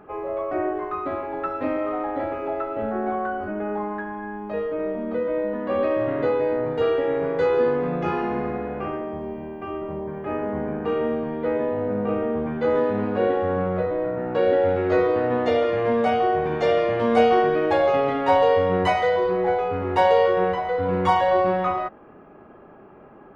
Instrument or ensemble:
solo piano